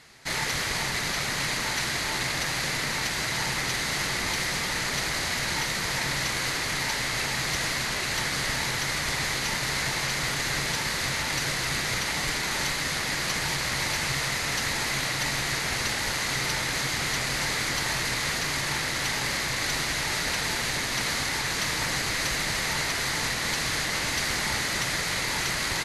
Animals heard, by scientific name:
Tettigonia viridissima